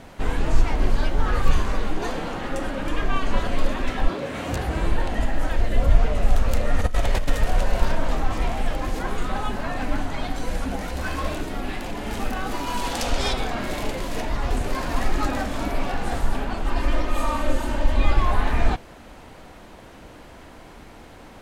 Outside Deck Restaurant
People chatting and eating near The Deck on Irene Farm